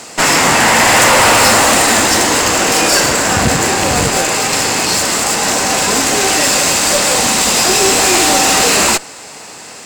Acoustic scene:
street